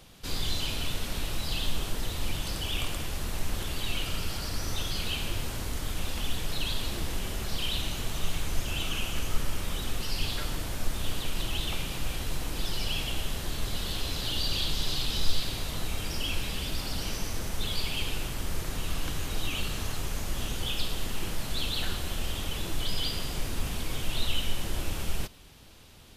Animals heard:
Black-and-white Warbler, Black-throated Blue Warbler, Ovenbird, Red-eyed Vireo